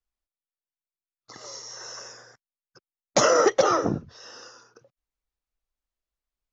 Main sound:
cough